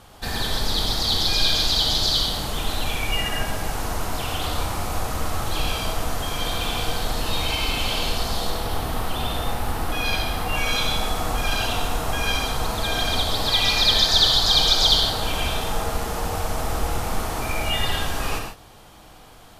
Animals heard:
Blue Jay, Ovenbird, Red-eyed Vireo, Wood Thrush